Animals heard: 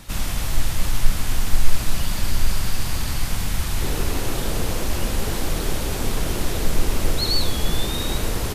Eastern Wood pewee, Pine Warbler